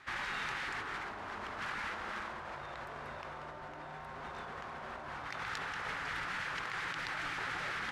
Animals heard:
Blue Jay